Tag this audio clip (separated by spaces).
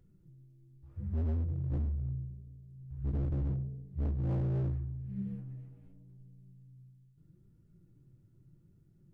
framedrum squeaking